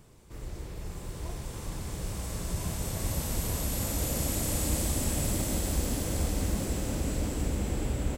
While an airplane passes I roll a cigarette just after I've said good morning to somebody who walks along the bench I'm sitting on. Then a freighttrain passes followed by a local train on the railway behind me. The birds keep singing. Recorded with an Edirol R09 early in the morning on the 3rd of may 2007.
nature, noise, percussive, street-noise, airplane, field-recording, street, engine, train, traffic